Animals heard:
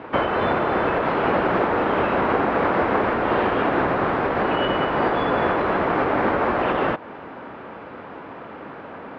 Hermit Thrush, Red-eyed Vireo